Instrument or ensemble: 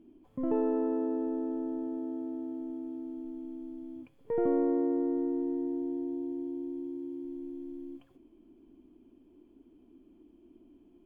electric guitar